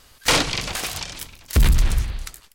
Door falls to floor
Heavy wooden door being kicked in and crashing to the floor
bashed, battered, busted, crash, crunch, door, fall, Heavy, kicked, wooden